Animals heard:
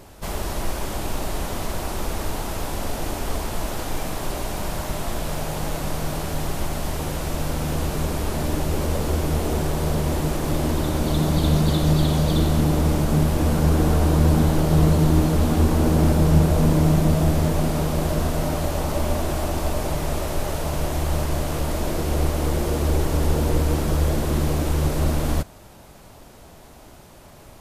Ovenbird